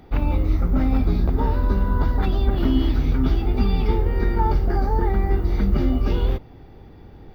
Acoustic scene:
car